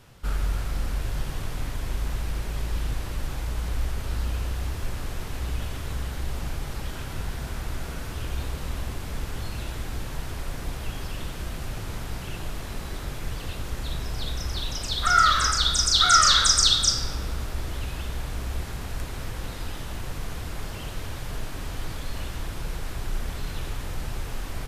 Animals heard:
American Crow, Ovenbird, Red-eyed Vireo